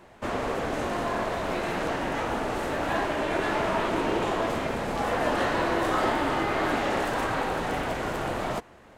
Enregistré avec un Zoom H6 120°
Captation de l'ambiance du Carrousel du Louvre
Beaucoup de gens donc beaucoup de bruits avec une large réverbération
Recorded with a Zoom H6 120°
Ambiance of the Carrousel du Louvre
Lot's of people so noisy ambiance with a large reverberation